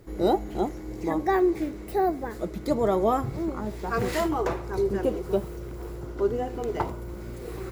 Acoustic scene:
restaurant